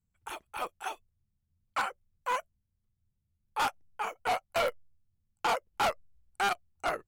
dog barking
A dog barks when imitated.
Recorded at ideaMILL at the Millennium Library in Winnipeg, on March 8th, 2020.